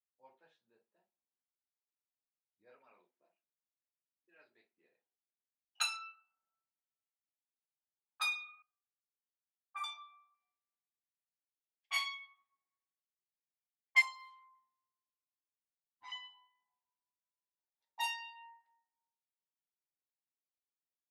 The recording includes isolated notes recorded from the popular Turksih music instrument kanun. All chromatic tones within the range of the instrument is contained.